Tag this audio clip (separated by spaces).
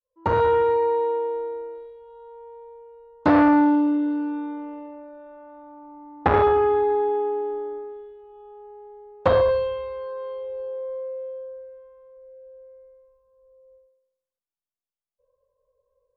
aural sixth pentacle symmetry